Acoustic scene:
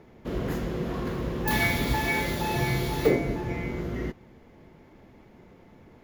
subway